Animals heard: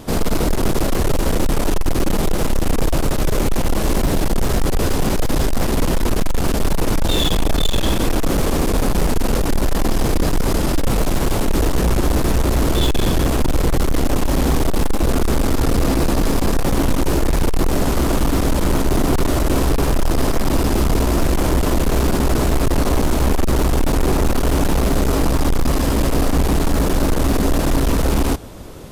Blue Jay, Dark-eyed Junco